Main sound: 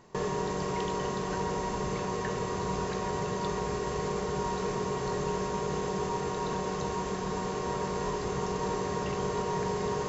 pump